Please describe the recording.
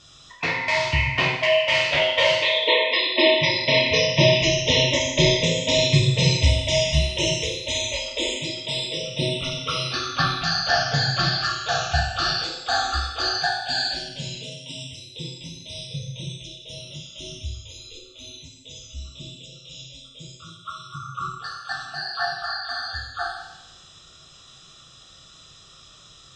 DISTOPIA LOOPZ PACK 02 is a loop pack. the tempo can be found in the name of the sample (60, 80 or 100) . Each sample was created using the microtonic VST drum synth with added effects: an amp simulator (included with Cubase 5) and Spectral Delay (from Native Instruments). Each loop has a long spectral delay tail and has some distortion. The length is exactly 20 measures at 4/4, so the loops can be split in a simple way, e.g. by dividing them in 20, 10 or 5 equal parts.